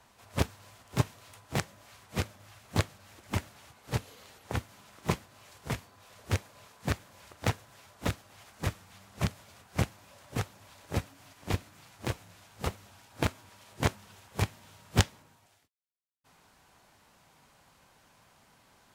Flapping wings (foley)
It's a foley made with my underwear ;p
wings, flap, foley, flapping